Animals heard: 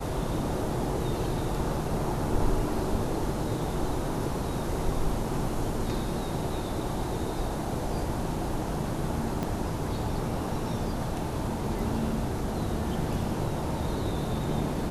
Red-winged Blackbird